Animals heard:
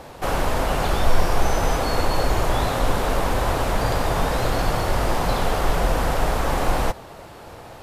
Black-throated Green Warbler, Blue-headed Vireo, Eastern Wood pewee